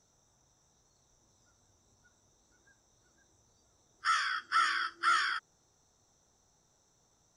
A single crow cawing at dawn.
bird, field-recording, field, animal, crow, nature